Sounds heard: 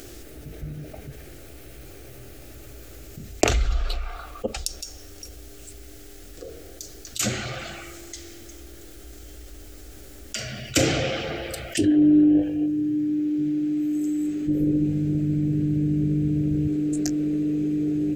door open close, microwave, window open close